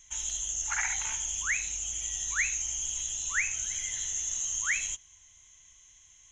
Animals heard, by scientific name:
Boana raniceps, Leptodactylus fuscus, Scinax fuscovarius